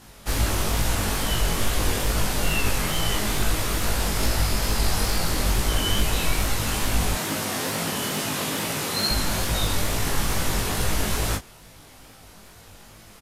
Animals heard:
Hermit Thrush, Orange-crowned Warbler